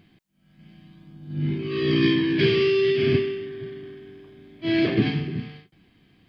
Two short burst of feedback with a third descending out. This sample was generated with a Gibson SG and a VOX AC-30 amplifier. It was recorded using two microphones (a Shure SM-58 and an AKG), one positioned directly in front of the left speaker and the other in front of the right. A substantial amount of bleed was inevitable!